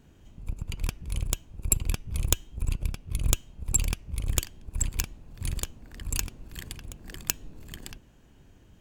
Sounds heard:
mechanisms